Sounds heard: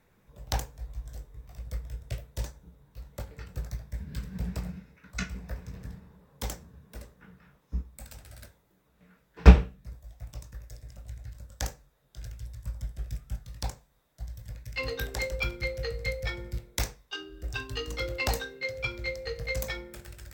keyboard typing, phone ringing, wardrobe drawer open close